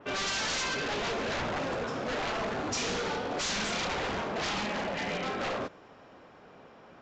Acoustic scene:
subway station